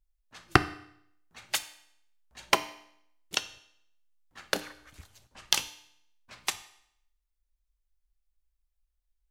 Impact Melon with target
Shooting a melon with a longbow, more of the target can be heard in this one.